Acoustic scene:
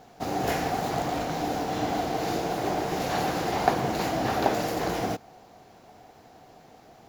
subway station